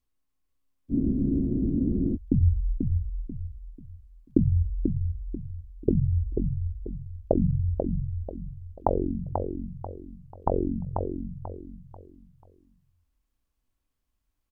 synthKickish Kick-2.1
This sort of kickish type sound is one of my experiments with my Model D. The ones near the end sound the kickiest and there's a nice filter sweeping as it goes along. They'll probably be best shortened a bit but, hey, it's up to you.
kick, electronic, drum